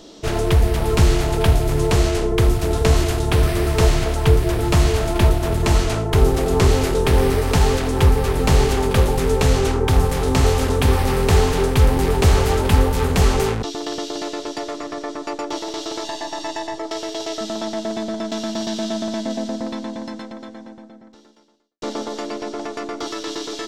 Synthwave / Cyberpunk Loop Created Using Ableton 10
March 2020
beat, digital, drum, electronic, experimental, groove, loop, noise, outrun, processed, retro, vst